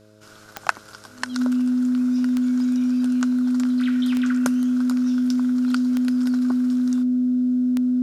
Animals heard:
Apapane, Iiwi, Omao